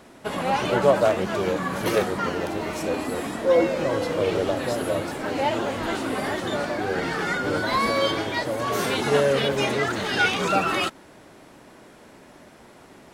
Playground Milton Park 2
Recording of loads of children and adults on a a playground.
Location: Milton Park, Cambridge, UK
Equipment used: Zoom H4 recorder
Date: 24/09/15
playground, children, talking, play, adults, kids